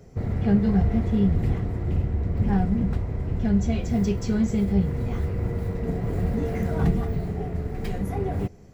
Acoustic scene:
bus